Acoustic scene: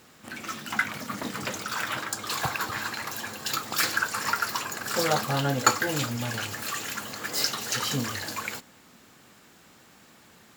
kitchen